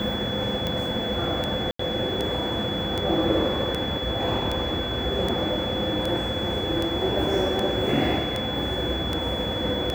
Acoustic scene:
subway station